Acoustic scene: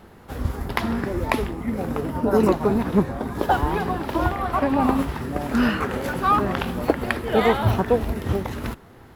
park